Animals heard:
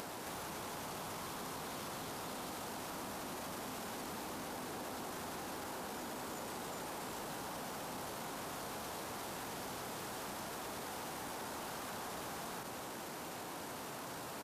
Blackburnian Warbler